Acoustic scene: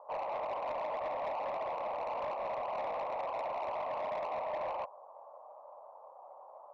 residential area